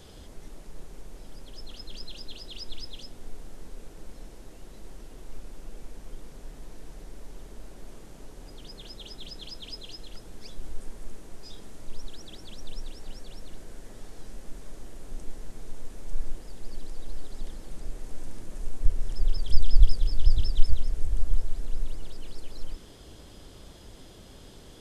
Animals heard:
Hawaii Amakihi, House Finch